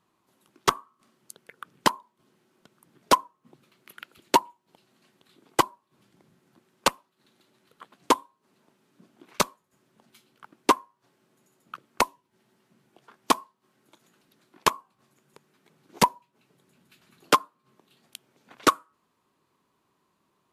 The sound of lips popping/snappy. I wasn't really sure how else to describe it. Listen for yourself.